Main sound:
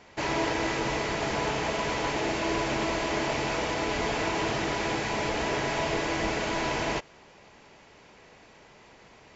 fan